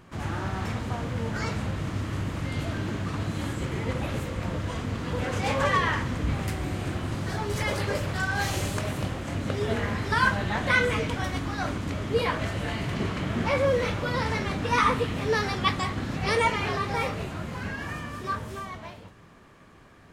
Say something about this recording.
Ambience of children at a playground in a stripcenter mall in Santiago de Chile.
Recorded on a MixPre6 with LOM Usi Pro microphones.